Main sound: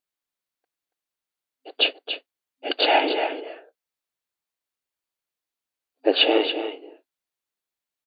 sneeze